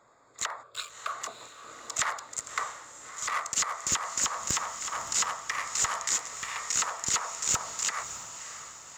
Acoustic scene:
kitchen